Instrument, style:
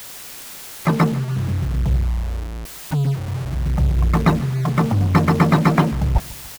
drum kit, rock